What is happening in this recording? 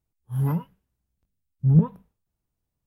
a dude with bad nausea
nausea, vomit, throw-up